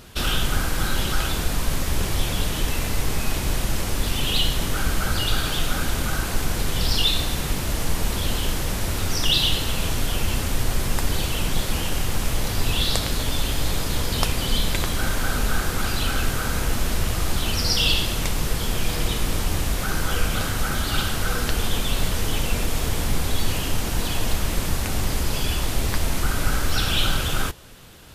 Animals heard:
American Crow, Ovenbird, Red-eyed Vireo